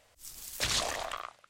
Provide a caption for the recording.
This is a sound when a player walks into a spike trap.
Game, Spike, Trap